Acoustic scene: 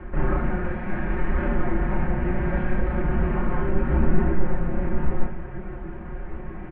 bus